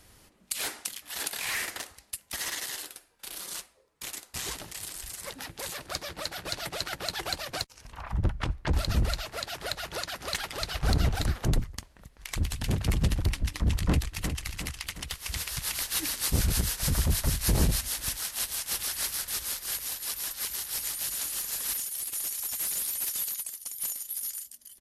Belgian students from Stadspoortschool, Ghent used MySounds from French students to create this composition.